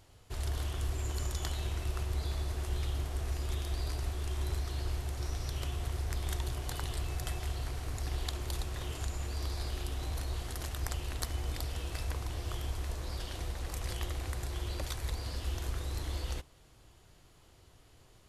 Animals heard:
Black-capped Chickadee, Eastern Wood-Pewee, Red-eyed Vireo